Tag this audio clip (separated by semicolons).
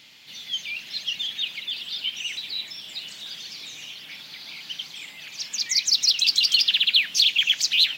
chaffinch; ambiance; pinzon; field-recording; birds; nature; spring; south-spain